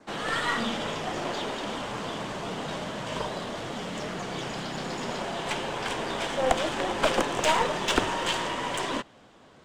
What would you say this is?
E.E.S.N°4 “Bicentenario de la Patria”
Alumnos de 5° año orientación Economía
Proyecto: “¡De qué pueblo sos!”
Materia: Geografía
Docente: Andrea Mundiñano
Autor: Micaela
Título: “Molinos”
Lugar: Av. Belgrano y Pringles
Fecha/hora: 5/11/2015 16.55hs
+ Info: Escuela de Educación Secundaria Nº4 • Cabildo
+ Info: Sonoteca Bahía Blanca
Patrimonio-Inmaterial, Cabildo, Paisaje-Sonoro, Fieldrecording, Mapa-Sonoro, Soundscape, Bahia-Blanca